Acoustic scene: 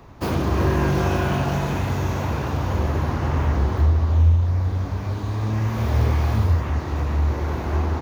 street